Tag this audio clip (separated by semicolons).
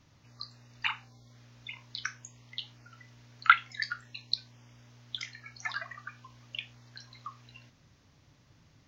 water; gout; drop